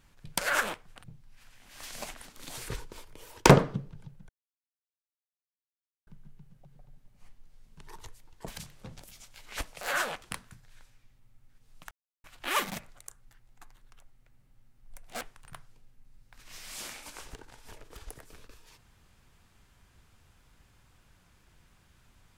unzip leather boots, take off and drop on wood floor
boots, drop, floor, leather, off, take, unzip, wood